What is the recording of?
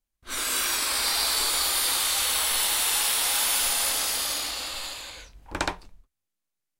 Balloon-Inflate-30-Strain
Balloon inflating while straining it. Recorded with Zoom H4